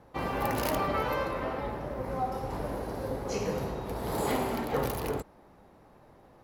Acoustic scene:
subway station